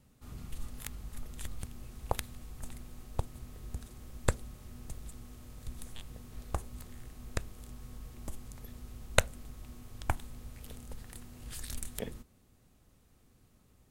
paws on tile
simulated dog-paws padding